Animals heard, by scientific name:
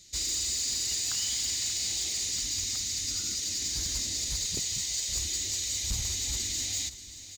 Psaltoda claripennis